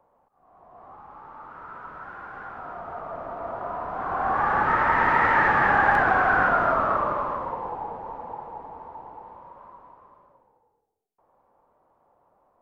gust of wind
WIND MOVING FROM LEFT TO RIGHT
left, gust, right